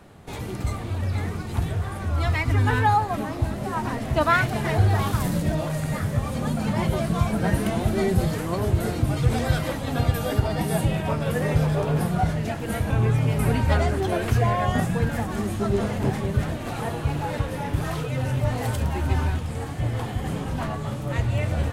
Caminando en Tianguis
Walking through the Tianguis (Market) in méxico city. Salesman.
ambient, atmosphere, general-noise, market, salesman, Walking